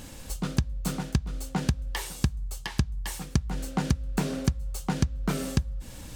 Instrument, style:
drum kit, afrocuban